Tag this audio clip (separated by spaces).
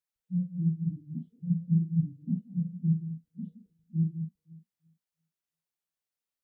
analogue electronic loop loopable Mute-Synth-2 Mute-Synth-II rhythm rhythmic seamless-loop synth-percussion